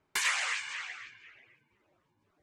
More impulse responses recorded with the DS-40 both direct to hard drive via USB and out in the field and converted and edited in Wavosaur and in Cool Edit 96 for old times sake. Subjects include outdoor racquetball court, glass vases, toy reverb microphone, soda cans, parking garage and a toybox all in various versions edited with and without noise reduction and delay effects, fun for the whole convoluted family. Recorded with a cheap party popper